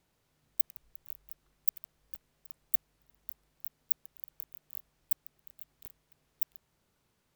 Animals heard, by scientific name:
Leptophyes laticauda